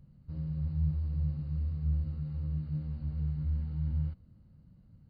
Spooky humming sound. Recorded with my Blue Yeti, EQ'd, and paulstretched in Audacity.
anxious, creepy, haunted, humming, nightmare, scary, sinister, spooky, suspense